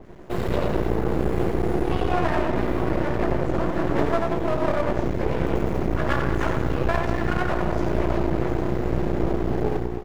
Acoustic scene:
subway